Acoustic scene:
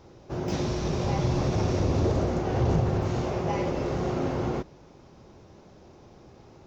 subway